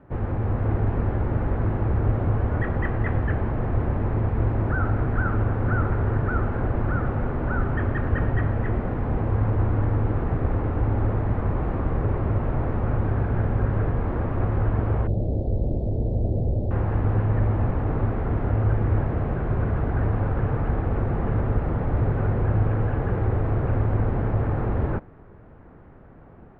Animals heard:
American Crow, American Robin